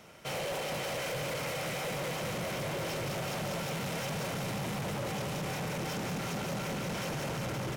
A sound like a teleport-beam in startrek
Very futuristic
ufo, tractorbeam, scifi, beamme, outerspace, up